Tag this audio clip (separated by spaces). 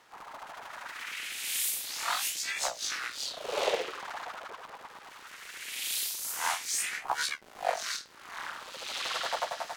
sound-effect future drone pulsing abstract sounddesign electronic panning sfx dark processed static distorted sound-design sci-fi glitchy noise electric digital